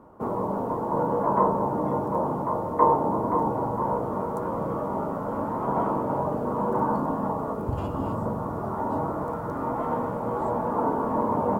BB 0102 suspender 01
Contact mic recording of the Brooklyn Bridge in New York City, NY, USA. This is one of the first suspender cables accessible from the pedestrian walkway on the Brooklyn side. Most of the stimulus is automotive traffic. Recorded April 11, 2011 using a Sony PCM-D50 recorder with Schertler DYN-E-SET wired mic attached to the cable with putty.
contact, contact-microphone, field-recording, metal, microphone, Sony, wikiGong